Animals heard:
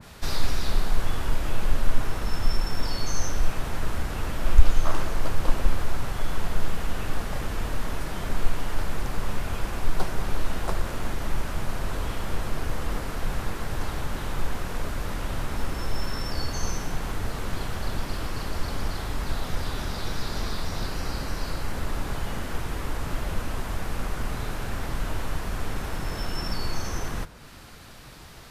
Black-throated Green Warbler, Ovenbird, Red-eyed Vireo